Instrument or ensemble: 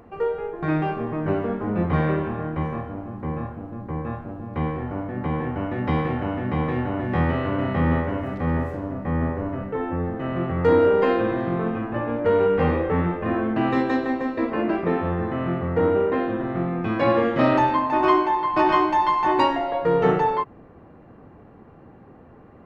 solo piano